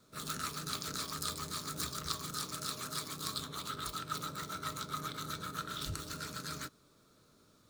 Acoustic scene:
restroom